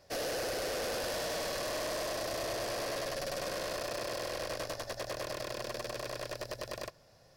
Boise, Idaho again. Beacon changed signal for one hour, then returned to former sound.